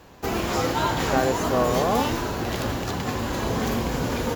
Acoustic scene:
restaurant